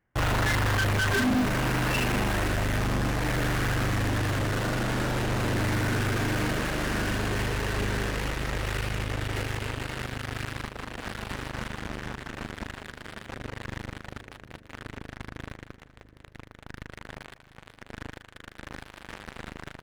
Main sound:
lawn mower